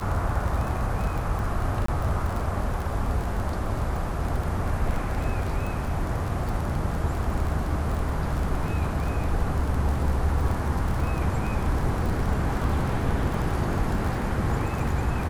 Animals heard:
Tufted Titmouse